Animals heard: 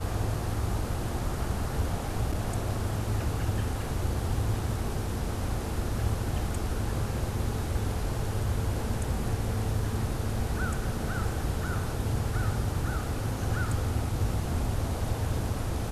American Crow